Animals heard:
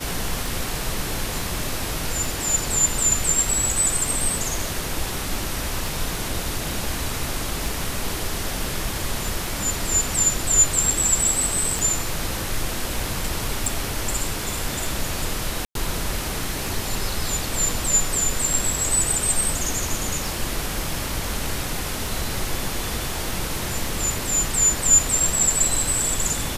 Golden-crowned Kinglet, Mountain Chickadee, Yellow-rumped Warbler